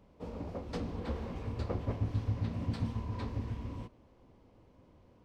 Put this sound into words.
Recording of trainsounds inside a Dutch electric train. Starting, cruising and stopping.